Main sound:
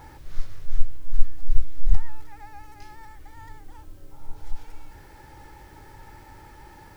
mosquito